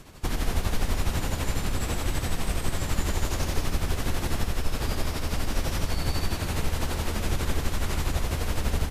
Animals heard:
Black-throated Green Warbler, Golden-crowned Kinglet